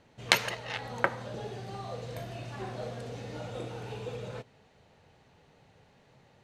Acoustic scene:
restaurant